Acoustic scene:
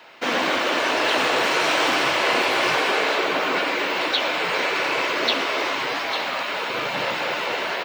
park